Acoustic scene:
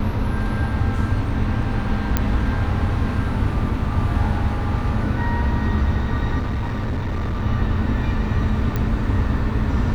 bus